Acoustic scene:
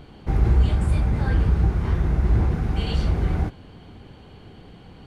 subway